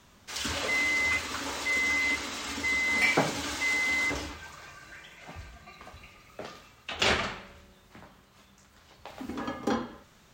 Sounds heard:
cutlery dishes, footsteps, microwave, running water